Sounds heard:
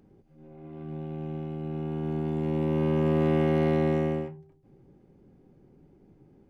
bowed string instrument, musical instrument, music